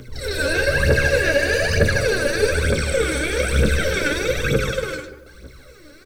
monster roar
roaring of a creature, sounds so angry.
creature, monster, roar, giant